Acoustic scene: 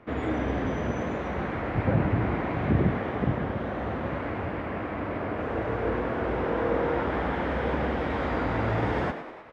street